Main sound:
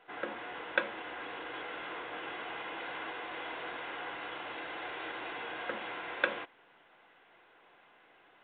valve